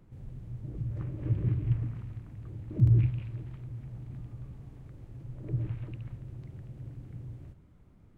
Ice Fields Moving Rumbling
Laying in the darkness over the ice field under a cardboard box with the headphones and microphone. Enough far away from the shore to make me nervous when the rumble and cracks hit very near.
earthquake, movement, field-recording, shake, Ice, freeze, quake, collapse, moving, winter, rumbling